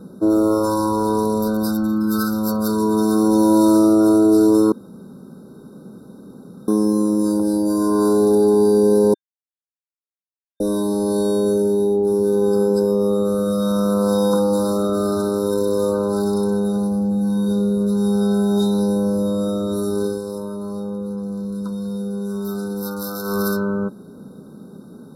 Recorded with ZOOM H1 near the strings while I makes a drone sound with the Ebow. Guitar is a Jazzmaster. No amplifier used.